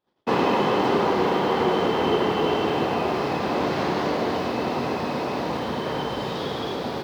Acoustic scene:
subway station